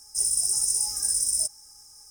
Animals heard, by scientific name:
Tettigonia viridissima